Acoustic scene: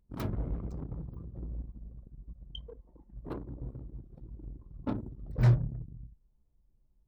elevator